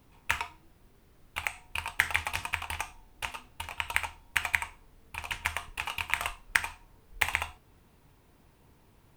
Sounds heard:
computer keyboard, typing, domestic sounds and home sounds